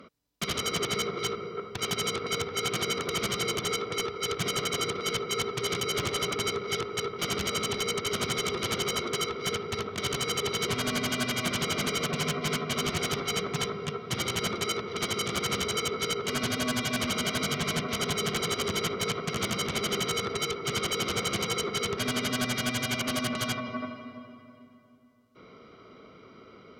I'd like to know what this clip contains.
Glitchy Guitar
Synth-Like Sound made with guitar pedals, recorded with Cubase.
Maybe needs some time adjustment to make a cool Synth Line
Synth, Echo, Electric, Glitch